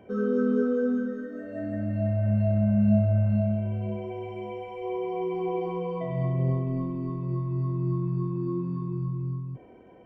synthetic sound that is somewhat tuneful
melodic, synth